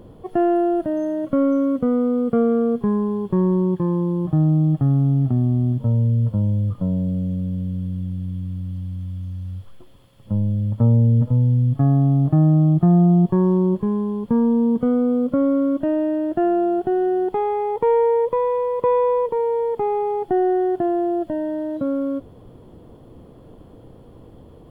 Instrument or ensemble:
electric guitar